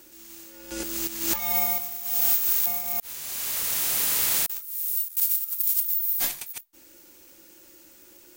bumble seeds
created this collage using sound forge and some white noise to start off with - only effected using cut, paste, eq, reverse, and reverb
experiment, crackle, crunch, texture, hiss, smear, glitch